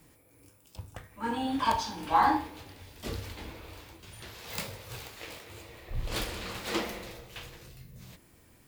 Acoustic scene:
elevator